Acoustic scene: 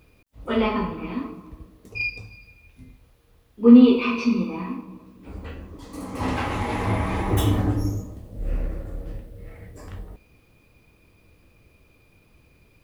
elevator